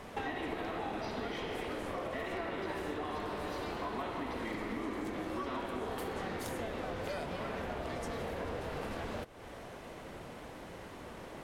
Ambience, London Waterloo Train Station
Just under 5 minutes of raw ambience taken at London Waterloo Train Station. You can hear various people walking past, a few statements from the transit announcements.
An example of how you might credit is by putting this in the description/credits:
The sound was recorded using a "H1 Zoom recorder" on 19th January 2017.